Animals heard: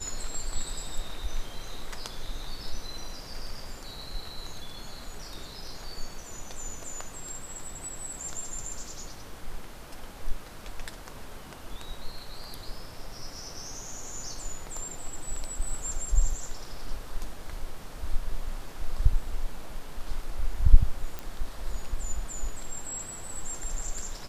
Black-throated Blue Warbler, Golden-crowned Kinglet, Northern Parula, Winter Wren